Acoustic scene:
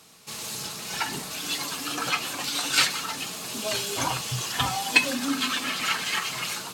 kitchen